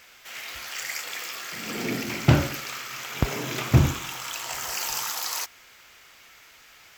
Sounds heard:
running water, wardrobe drawer open close